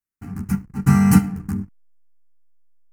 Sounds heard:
guitar, plucked string instrument, musical instrument, music